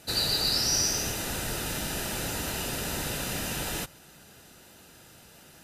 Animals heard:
Black-throated Blue Warbler